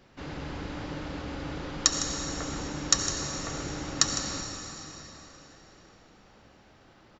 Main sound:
valve